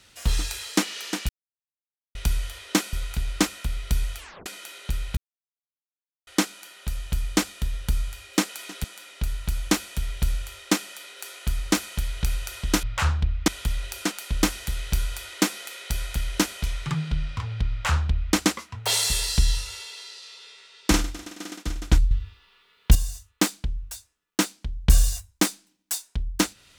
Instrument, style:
drum kit, rock